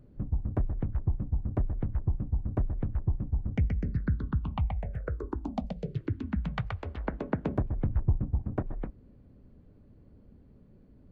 FILTERED DRUMLOOP 3
A filtered drumloop, pitched down 1 octave, Phaser